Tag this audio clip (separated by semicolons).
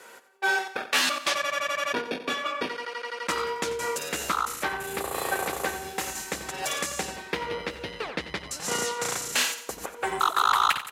dbglitch; fruity; loops; samples; vst